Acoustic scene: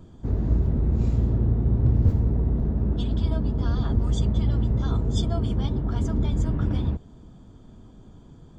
car